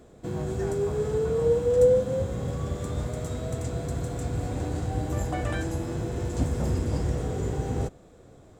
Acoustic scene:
subway